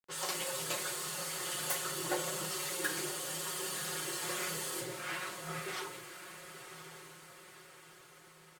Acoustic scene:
restroom